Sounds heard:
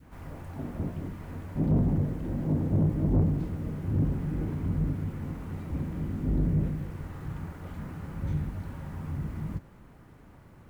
thunder, thunderstorm